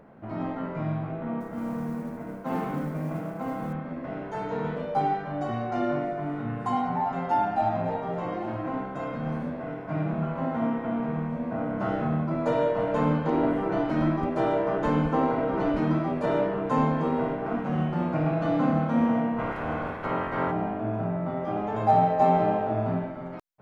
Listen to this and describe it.
Ambience,Piano,LargeHall
A grand piano being played in a large hall in london
Large-Hall, Grand-Piano, Ambience, Piano